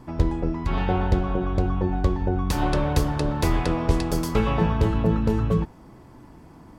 Inspired by the hustle and bustle of a trip to Europe, I made such a short project. After listening for a while, it sounds like advertising music. Maybe it seems like a cleaning product or an application can be used to advertise. For those who want to develop, I can share the sample audio files I prepared for the project. I hope you enjoy listening.